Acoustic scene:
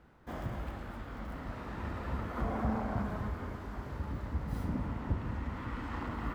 street